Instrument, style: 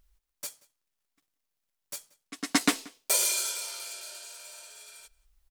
drum kit, country